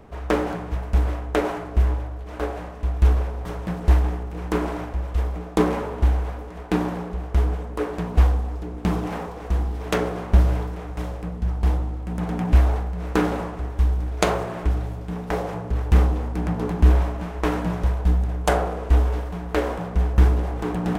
5/8 slow daf rythm with rode NT4 mic, presonus preamp
frame, orient, daf, odd, drums